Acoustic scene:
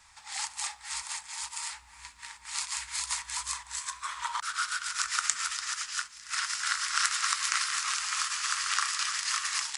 restroom